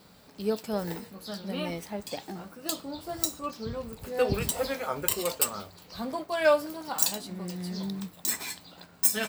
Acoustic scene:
restaurant